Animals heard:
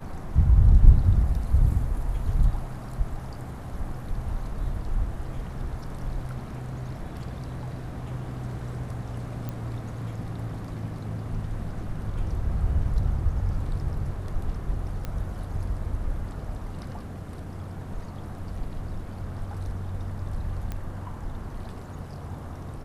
Common Grackle